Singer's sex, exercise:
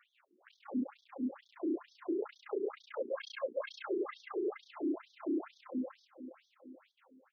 female, arpeggios